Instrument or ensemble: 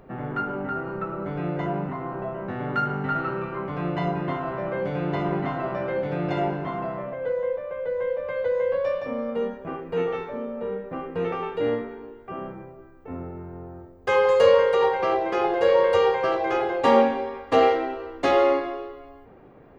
solo piano